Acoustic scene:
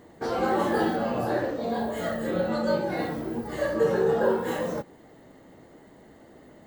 crowded indoor